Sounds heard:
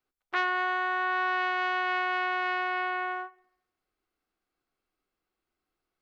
trumpet, brass instrument, musical instrument, music